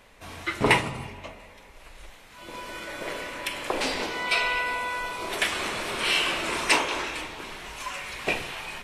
03.05.2010: about 21.00. The lift sound in the student hostel on Nieszawska street in the city of Poznan (Poland).
elevator, student-hostel, poznan, lift, nieszawska, field-recording, poland